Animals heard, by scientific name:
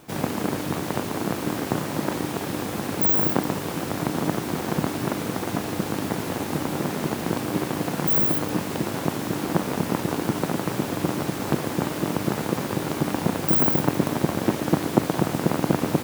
Isophya modestior